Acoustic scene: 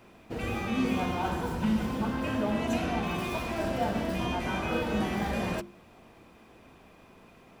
cafe